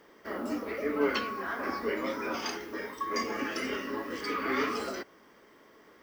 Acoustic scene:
restaurant